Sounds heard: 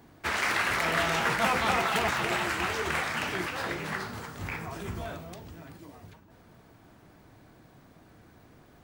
applause, knock, chatter, laughter, human group actions, human voice, door, domestic sounds and home sounds